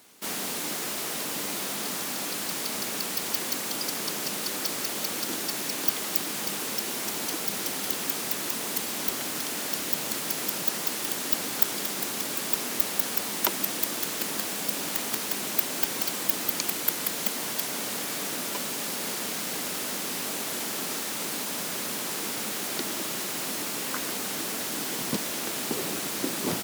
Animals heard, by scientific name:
Barbitistes fischeri